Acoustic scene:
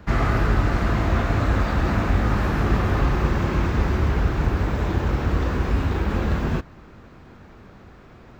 street